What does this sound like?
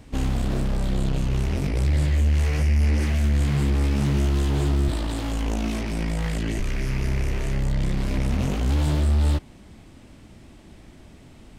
That reese is very distorted on low harmonics. I put some phaser too, because with phaser, sounds less raw.